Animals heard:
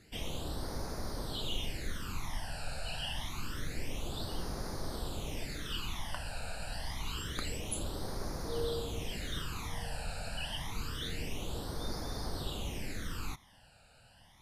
Golden-crowned Kinglet, Mourning Dove, Red-eyed Vireo